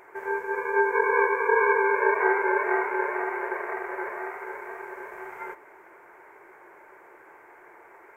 Rewind Spectrum Shift 010203
ethereal, Mammut, synthetic-atmospheres